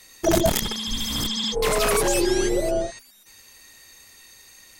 bad telecommunications like sounds.. overloads, chaos, crashes, puting.. the same method used for my "FutuRetroComputing" pack : a few selfmade vsti patches, highly processed with lots of virtual digital gear (transverb, heizenbox, robobear, cyclotron ...) producing some "clash" between analog and digital sounds(part of a pack of 12 samples)
analog, bleep, cartoon, commnication, computer, computing, data, digital, effect, film, funny, future, fx, info, lab, movie, oldschool, retro, sci-fi, scoring, signal, soundeffect, soundesign, soundtrack, space, spaceship, synth, synthesizer, tlc, vintage